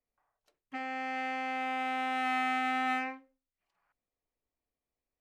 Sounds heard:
wind instrument and woodwind instrument, musical instrument, music